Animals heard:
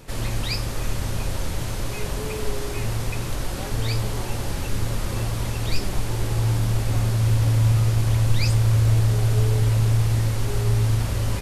Azara's Spinetail